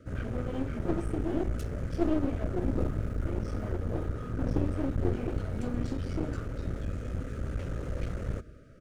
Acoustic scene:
subway